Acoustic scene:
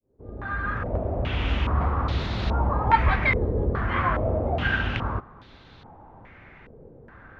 residential area